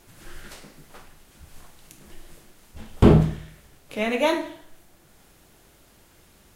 phone ringtone bell
iPhone bell ringtone, recorded close and in a hard surface area.
Recorded on H4N Zoom